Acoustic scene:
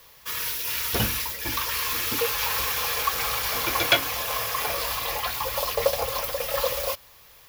kitchen